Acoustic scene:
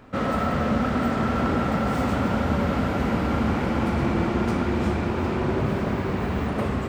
subway station